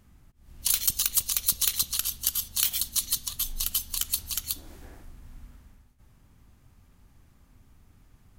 mySound TBB Tuncay
Sounds from objects that are beloved to the participant pupils at the Toverberg school, Ghent
The source of the sounds has to be guessed, enjoy.
belgium, cityrings, toverberg